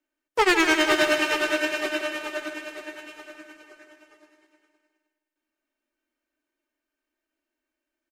If you like this and need more dancehall airhorn sounds, you can also check out the full sample pack here: